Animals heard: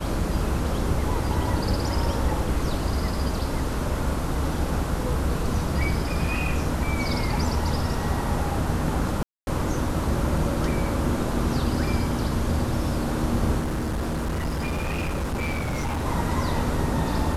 Tropical Kingbird